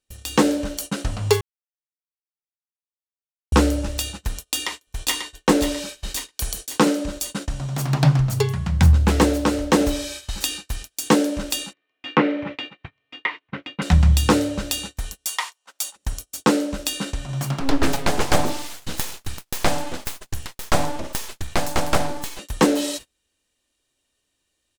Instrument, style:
drum kit, latin